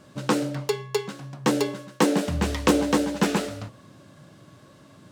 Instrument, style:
drum kit, funk